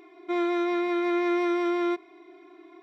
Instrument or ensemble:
viola